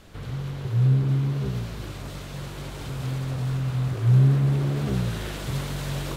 Jet-ski being started on a lake in Florida. Microphone on dock directed at jet--ski, jet-ski driven fast away for about 75 yards, slowly turned around, driven back to shore at more moderate speed. Engine turned off when it reaches shore, waves from jet-ski also heard. (when jet-ski reaches shore it is off axis for the microphone). Seadoo 2 stroke engine. Rode NTG-2, Sound Devices Mix-pre, Zoom H4n